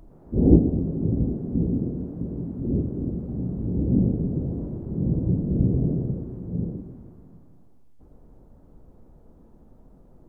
Distant Thunder 3
Sudden boom of distant thunder. Short and subtle. Makes for good storm background noise or as part of a large explosion's reverberation.
A bit low quality and is intended to be played at a low volume.
Recorded with a H4n Pro (built-in mics) 16/10/2019
Edited with Audacity (v2.3.2) 22/07/2021